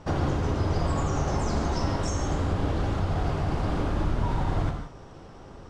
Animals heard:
Rufous-capped Warbler